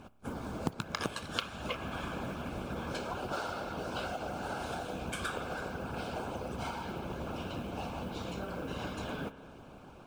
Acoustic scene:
restaurant